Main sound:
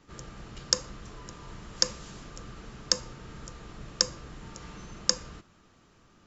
valve